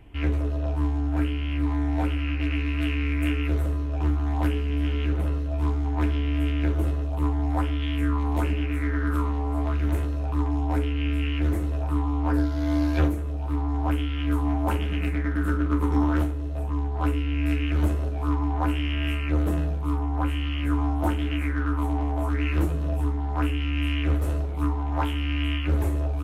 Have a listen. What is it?
Didgeridoo and shaker - D key
Playing a didgeridoo in D and other instruments at the same time.
And for more awesome sounds, do please check out my sound libraries.
didgeridoo, australia, shaker, didjeridu, tribal